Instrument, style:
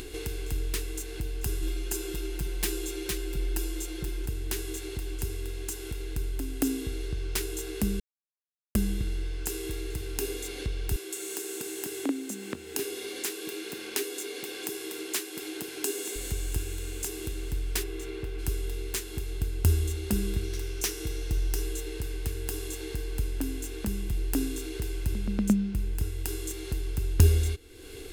drum kit, latin